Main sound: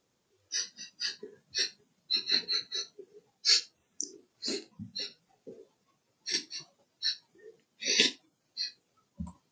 sniff